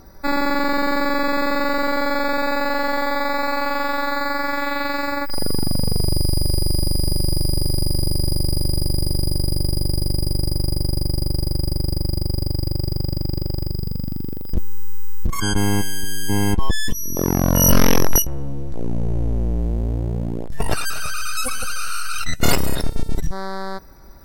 Strongly dehissed, normalized, both channels mixed together.